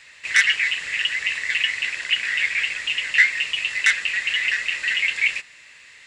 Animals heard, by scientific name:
Boana bischoffi, Sphaenorhynchus surdus